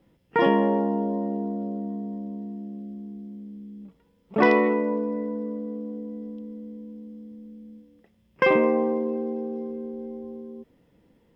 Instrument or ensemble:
electric guitar